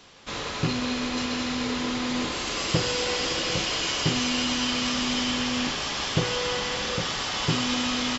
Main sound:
slide rail